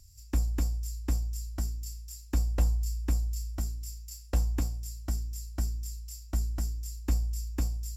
i created this loop for a intern assignment.
The drumloop is a very easy and static drumloop that easy to follow!
Perfect use for background loop in voiceover parts or other voiceover scenes
rhythm, cleaner, loop, percs, drums, beat, drumloop